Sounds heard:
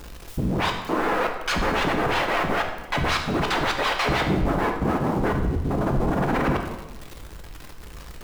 scratching (performance technique), musical instrument, music